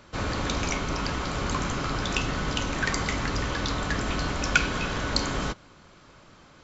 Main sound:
pump